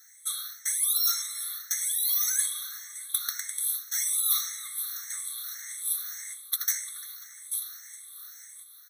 session 3 LBFR Mardoché & Melvin [10]
Here are the recordings after a hunting sounds made in all the school. Trying to find the source of the sound, the place where it was recorded...
sonicsnaps, france, rennes, labinquenais